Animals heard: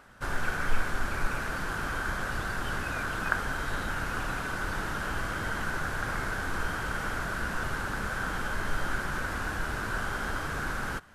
Apapane, Omao